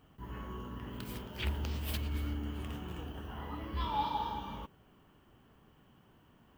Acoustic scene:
park